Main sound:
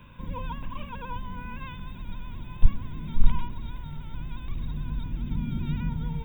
mosquito